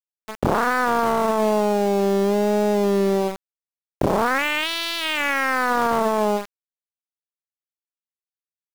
Synthesised Cat Vocals
Accidentally made using SynPlant.
Not to be taken seriously.
Maow.
Cat, Synth, Vocals